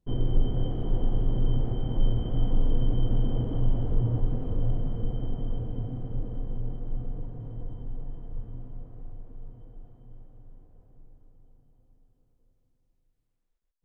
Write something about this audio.
Dark Emptiness 025
ambient, atmo, atmosphere, cinematic, creepy, dark, deep, drama, dramatic, drone, effects, experimental, film, flims, game, oscuro, pad, sinister, sound, soundscapes, suspense, tenebroso, terrifying, terror